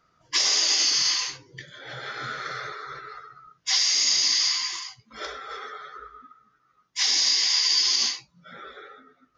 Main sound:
sigh